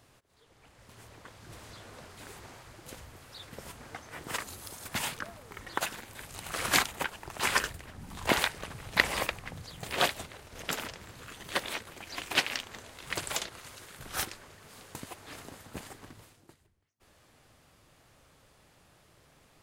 Pebbles On Flat Beach
Walking over some pebbles laid down to stop erosion as I was leaving a beach. This recording is from the sand, over the pebbles and up some concrete steps. In the distance a small boat is motoring.
crunch, foot-steps, clink, walking, rocks, clunky, pebbles, clunk, gravel